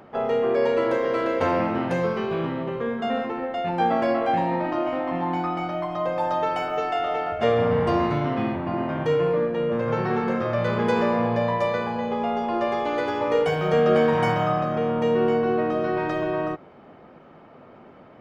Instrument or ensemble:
solo piano